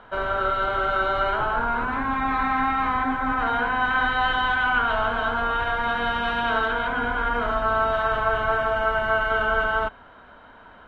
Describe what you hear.
AbuDhabi 12 muezzin
I recorded this muezzin during my stay in Abu Dhabi. It was the mosque close to the hotel I stayed in. It is the noon-time-prayer. Abu Dhabi has a lot of hihgrisers. this adds nice natural echos to the sound.